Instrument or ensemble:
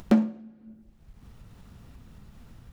snare drum